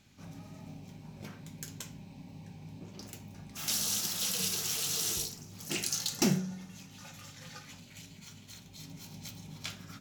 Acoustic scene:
restroom